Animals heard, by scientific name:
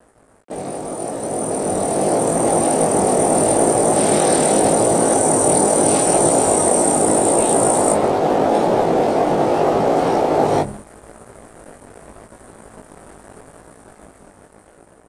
Roeseliana roeselii